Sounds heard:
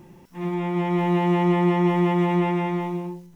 bowed string instrument, musical instrument, music